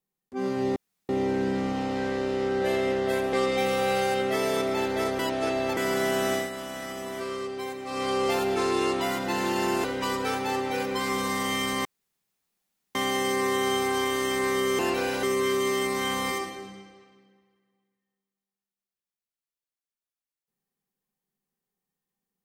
Pirate's Bounty
Just a little musical jingle for a good treasure hunt!
bounty, cartoon, film, find, found, free, funny, game, gold, loop, movie, music, pirate, soundesign, soundtrack, theme